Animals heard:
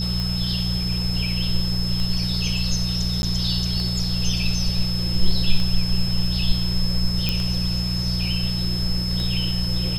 Chestnut-sided Warbler, Indigo Bunting, Ovenbird, Red-eyed Vireo